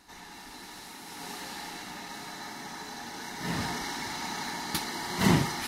Steam Train 3205 1
Steam engine number 3205 at South Devon Railway (UK) starting out from Buckfastleigh station en route to Totnes, hauling passenger coaches.
The whistle blows, steam hisses, then the engine starts, and the coaches pass.
As the engine picks up speed you get the "I-think-I-can" sound together with the clackety clack of wheels on old style tracks.
Recorded with Zoom H1.